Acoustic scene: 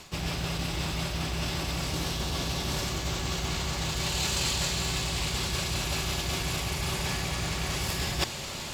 street